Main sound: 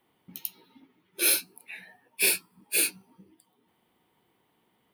sniff